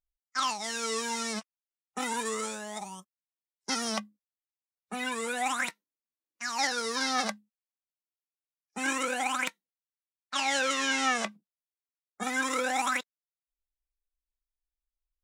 Groan Toy Long
I recorded my favorite odd groan toy. These are the long slides, some parts have the slap of the whistle hitting the end of the tube. Recorded with my Sennheiser 416 on a Tascam DR-680.
416, dr-680, field, groan, long, recording, sennheiser, short, slap, slide, tascam, toy